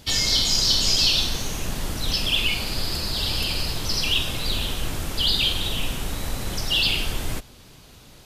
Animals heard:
Black-throated Blue Warbler, Eastern Wood pewee, Ovenbird, Pine Warbler, Red-eyed Vireo, Wood Thrush